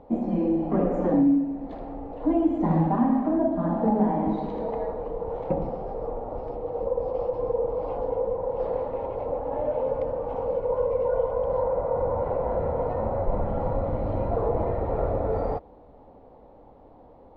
Victoria line announcement Train Approaching to Brixton on my vlog, filmed on a Gopro 4
Announcement, Approaching, Brixton, Line, Platform, S, Subway, Underground, Victoria